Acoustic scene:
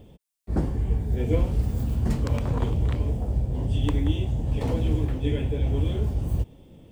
crowded indoor